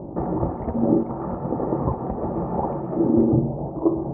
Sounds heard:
running water, toilet flushing